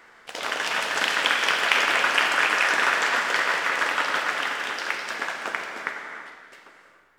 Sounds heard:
applause, crowd, human group actions